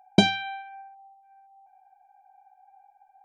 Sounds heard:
acoustic guitar, guitar, plucked string instrument, musical instrument, music